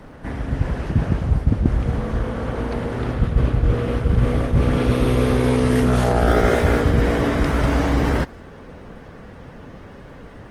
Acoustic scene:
street